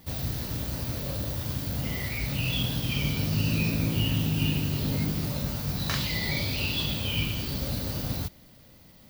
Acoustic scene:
park